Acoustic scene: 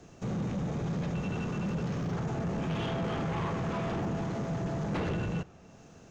subway